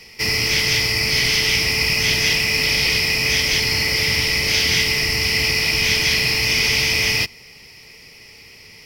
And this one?
Nighttime ambiance with lots of bugs (mostly cicadas, I think). Recorded in stereo.
cicadas, field-recording, night